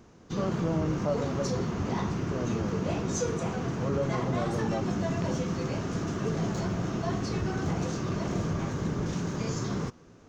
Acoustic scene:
subway